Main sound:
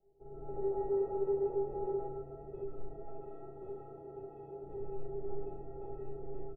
valve